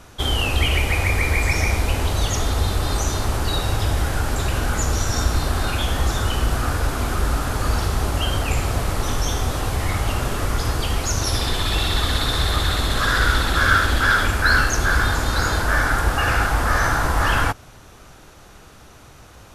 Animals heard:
American Crow, Black-capped Chickadee, Gray Catbird, Hairy Woodpecker, Northern Cardinal